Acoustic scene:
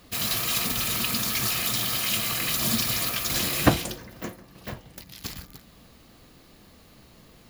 kitchen